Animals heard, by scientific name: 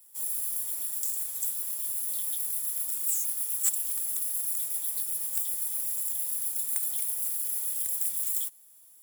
Leptophyes punctatissima